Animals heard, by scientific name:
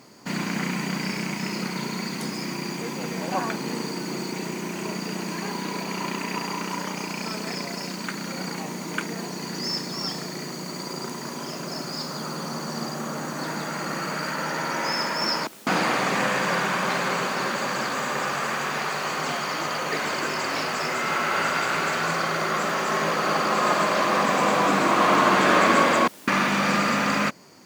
Teleogryllus mitratus